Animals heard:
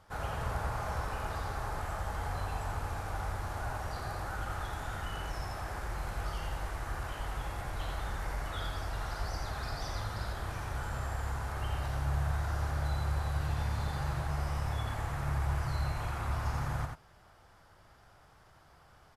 Black-capped Chickadee, Common Yellowthroat, Gray Catbird